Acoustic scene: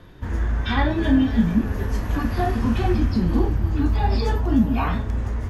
bus